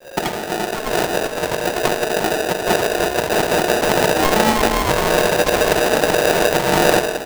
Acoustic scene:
residential area